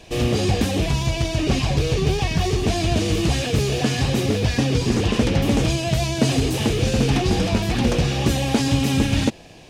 Wah Guitar Jam Part3
Live recording with guitarist Ajax
Jam, Wah, Guitar